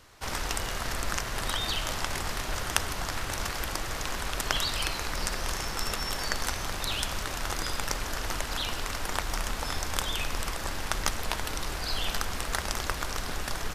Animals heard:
Black-throated Green Warbler, Red-eyed Vireo